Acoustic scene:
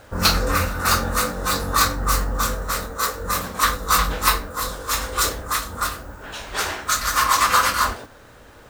restroom